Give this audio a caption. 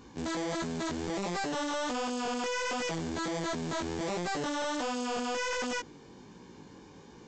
Orion Pattern 2
big, c64, chiptunes, drums, glitch, kitchen, little, lsdj, me, melody, my, nanoloop, sounds, table, today